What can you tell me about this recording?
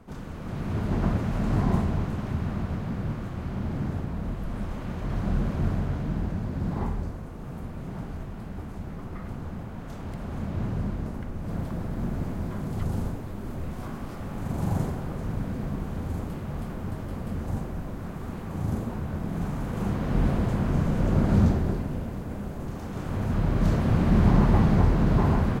heavy wind battering hotel room curtains rattle against window and ceiling beams vibrate and grains of sand on roof1 from bed Gaza 2016
heavy, room